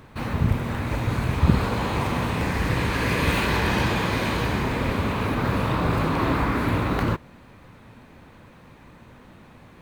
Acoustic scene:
residential area